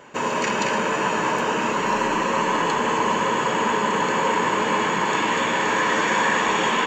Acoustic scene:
car